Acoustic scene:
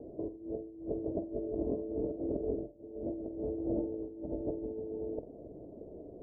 subway station